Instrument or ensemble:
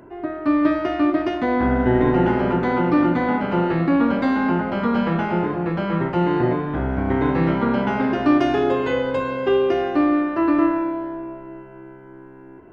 solo piano